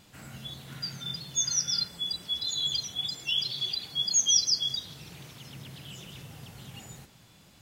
Farmyard Ambience
A stereo field recording of a farmyard at springtime. Rode NT4 > FEL battery pre amp > Zoom H2 line in.
xy, cow